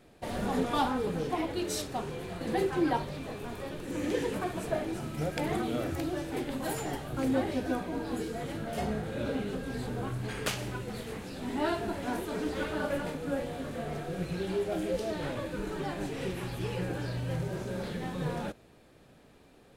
moulay idriss people2
People talking in Moulay Idriss, Morocco
voice, kids, field-recording, morocco, people